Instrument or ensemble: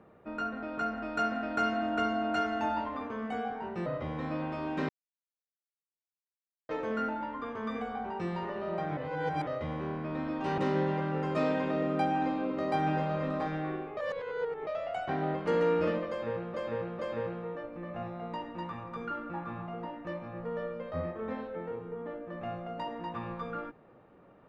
solo piano